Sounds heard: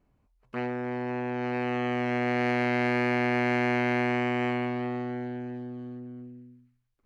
wind instrument and woodwind instrument, musical instrument, music